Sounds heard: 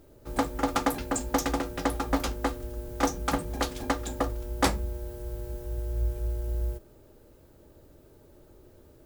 drip, liquid